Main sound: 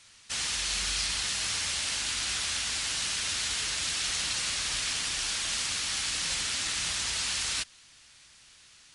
rain